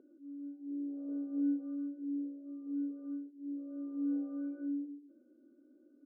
lucid drone 17 dry halfspeed
A wet finger rubbing a rim of an empty wine glass lowered an octave down.
Ho, ho, ho! Merry Christmas and Happy New Year 2018!
It's been a long while since I've uploaded 'Lucid Drone' sample which proved the most popular and demanded among my lot. Now here comes a newer version. Essentially this is just a sound of a wet finger rubbing the rim of an empty wine-glass. The sound is rendered half-speed, i.e. it is an octave down from the original.